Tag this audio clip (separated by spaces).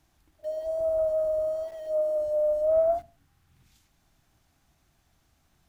Foley Cares Random Nobody